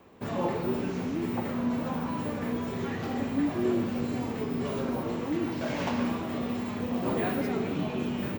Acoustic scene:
cafe